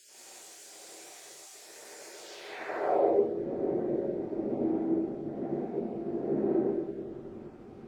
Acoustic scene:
residential area